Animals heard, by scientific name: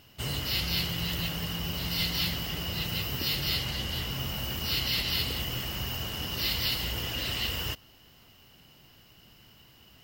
Pterophylla camellifolia